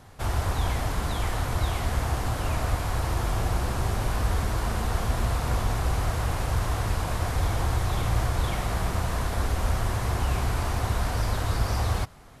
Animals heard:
Northern Cardinal